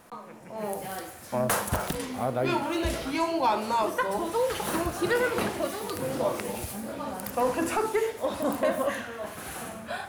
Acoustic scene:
crowded indoor